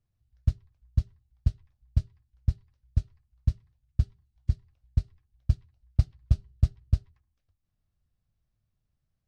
Cajon Bass Drum Percussion
Just a selfmade cajon with 16 snare strings and a bass only recording with a foot kick.
120bpm, bass, beat, cajon, drum, loop, percussion, rhythm, sample, snare